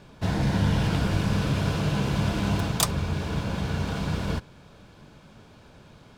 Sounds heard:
mechanical fan, mechanisms